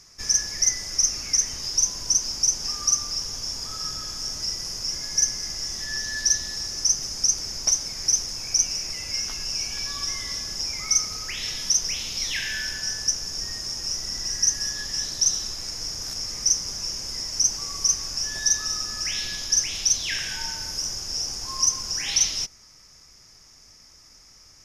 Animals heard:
Black-capped Becard, Black-faced Antthrush, Dusky-capped Greenlet, Gray Antbird, Hauxwell's Thrush, Screaming Piha